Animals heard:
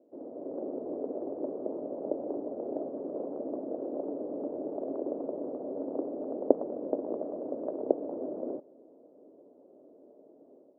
Blackburnian Warbler, Red-eyed Vireo